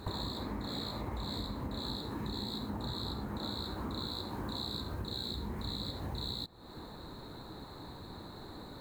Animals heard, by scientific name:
Eumodicogryllus bordigalensis